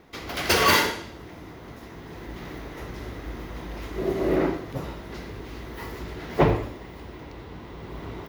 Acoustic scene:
cafe